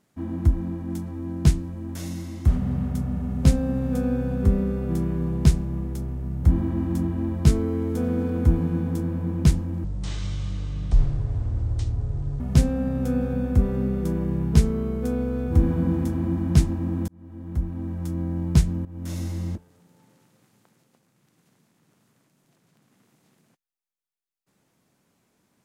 Fuzzy Lofi Synth Song
bg, lo-fi, seth, percussion-loop, relaxing, calm, lofi, loops, groovy, beat, electronic, song, beats, ambient, fuzz, fuzzy, background, loop, synth, music, noise